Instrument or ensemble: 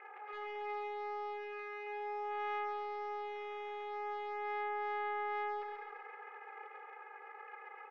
trumpet in c